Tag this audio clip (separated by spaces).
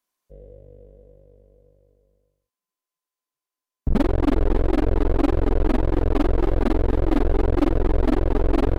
sci-fi electric drone annoying computer modulation experiment laser digital damage sweep sound-design